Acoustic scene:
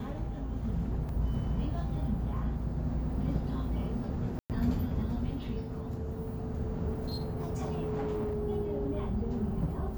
bus